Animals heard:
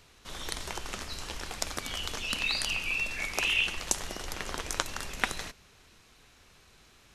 Iiwi, Omao, Red-billed Leiothrix